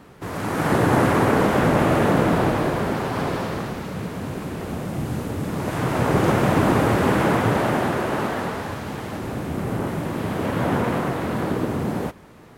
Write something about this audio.
Sea Waves Myrtos Greece
sea, field-recording, waves